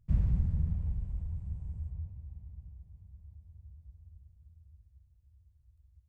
explosion main 2
Search with a browser this phrase: convert newlines to spaces, in order you insert correctly your tags.
I used one original file and two more bass versions, 3 semitones and 12 semitones lower, and I mixed the files on WaveLab allowing digital distortion via the use of MultiBand Compressor > merge all sub-bands into the full spectrum band (do not have lo, mid, hi but instead have all) > Compressor Classic > Soft Clip on and make the sound 0.7 dB louder before rendering.
note: I am a physicalist
The supernatural is not only unknowable and unlearnable, but it is also scientifically non-hypothesizable, because it is not a manifestation of logical procedurality, i.e., it has no ontological foundation/ characteristics of identity/ existence. Supernaturalists describe events as an observer (empiricist-supernaturalist) would see them and not the axiomatic/ logical foundations of any substantiality.
artillery, bang, big-gun, blast, blowing-up, bomb, bombard, boom, cannon, carronade, culverin, detonation, discharge, eruption, explosion, explosive, falconet, field-gun, howitzer, ignition, Long-Tom, mortar, mounted-gun, ordnance, pom-pom, rumble, serpentine, wham